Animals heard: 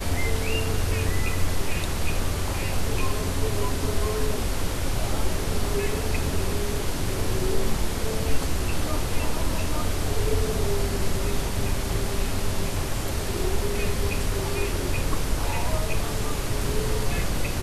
Yellow-backed Oriole